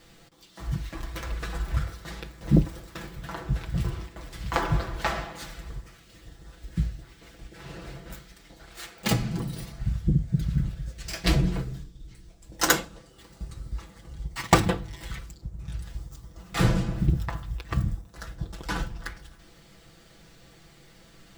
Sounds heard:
door open close, footsteps, keychain